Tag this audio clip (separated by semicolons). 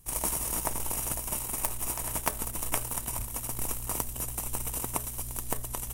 Water; sizzle; heat; steam; hiss